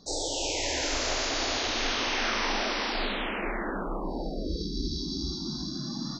I took a random image I made based off of a cool pattern, edited it to have random dots and lines in certain places and put it into the VirtualANS. It sounds like some crazy alien technology doing its job.